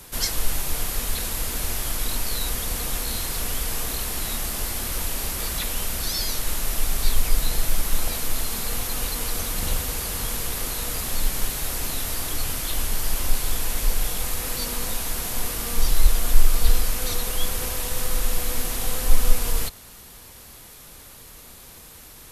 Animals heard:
Eurasian Skylark, Hawaii Amakihi